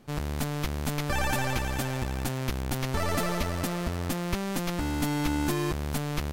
Storm RG - Cool Journey
130bpm loop created for the Android game Storm RG.
space, chiptune, loop, video-game, retro, 8-bit, electro, spaceship, arcade